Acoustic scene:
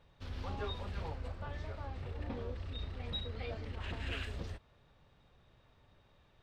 bus